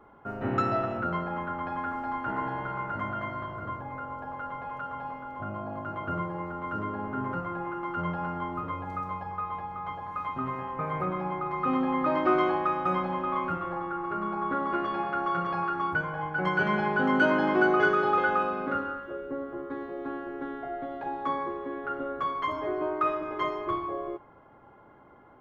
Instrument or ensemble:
solo piano